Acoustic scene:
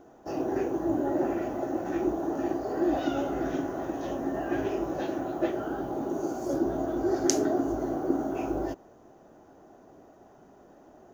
park